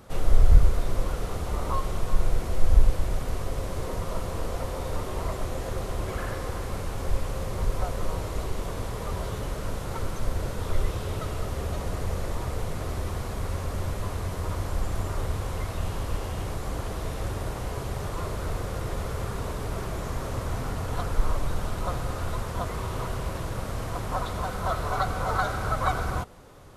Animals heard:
Canada Goose, Red-bellied Woodpecker